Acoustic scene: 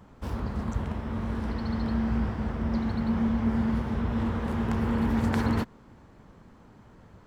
residential area